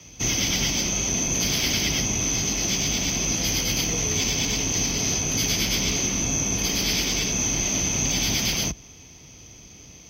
Nightime Noises - Outside
Sounds of insects and crickets at night. Recorded after a rain. Distant sounds of music from restaurant patio and road noise.
Recorded with Zoom H2.
ambiance, crickets, field-recording, insects, nature, night, summer